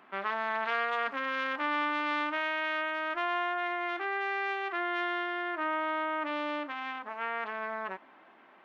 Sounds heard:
trumpet, brass instrument, musical instrument, music